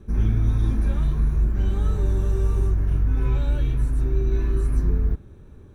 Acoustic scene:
car